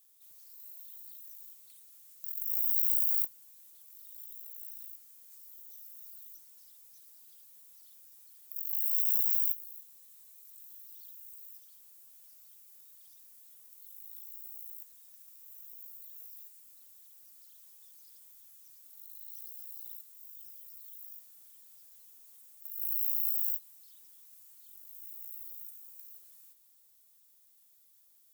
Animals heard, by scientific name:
Saga hellenica